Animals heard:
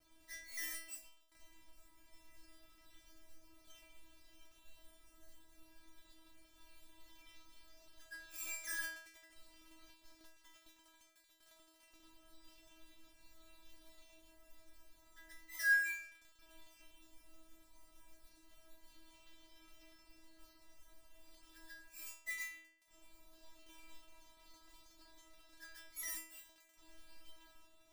Black-and-white Warbler, Black-throated Green Warbler, Ovenbird, Red-eyed Vireo, Veery, White-breasted Nuthatch, Wood Thrush